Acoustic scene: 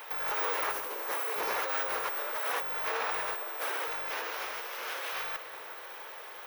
bus